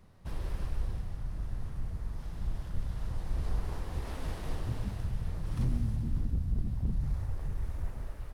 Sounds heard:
ocean, water